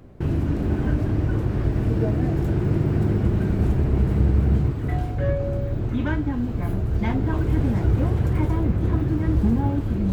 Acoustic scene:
bus